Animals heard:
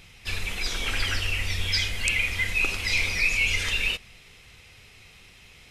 Apapane, Omao, Red-billed Leiothrix